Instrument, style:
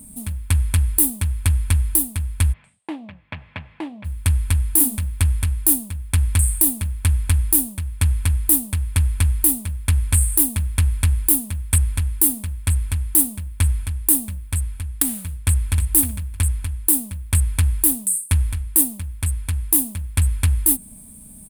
drum kit, rock